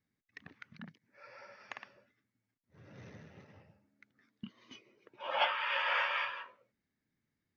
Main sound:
sigh